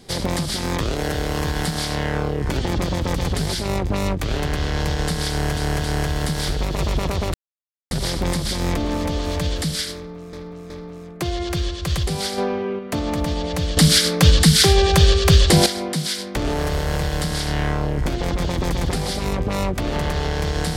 Piano Dubstep
Short Dubstep-Piano Sample
Done in Fruity Loops with Nexus and Sytrus
Dubstep-Piano, Sample, Short